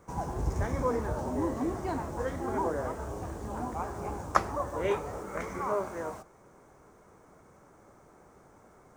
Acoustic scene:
park